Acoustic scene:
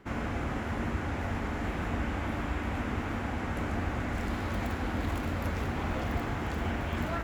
subway station